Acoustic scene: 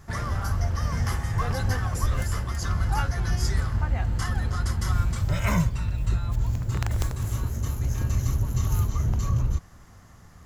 car